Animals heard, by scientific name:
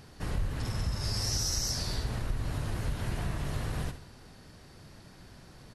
Magicicada cassini